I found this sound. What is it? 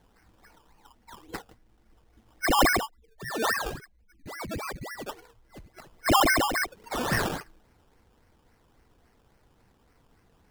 Meat Grinder05M
I recorded these sounds made with a toy meat grinder to simulate a windmill sound in an experimental film I worked on called Thin Ice.Here are some slow squeaks with a toy meat grinder.
squeaking, recorded, 416, dat, metal, mono, using, toy